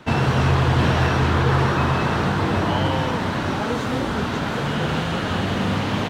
Traffic AMB-T001 - hamilton ontario
traffic ambience made in hamilton ontario in january 2023